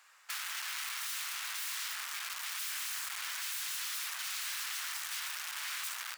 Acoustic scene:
restaurant